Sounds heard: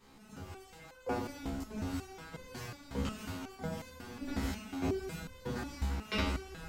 footsteps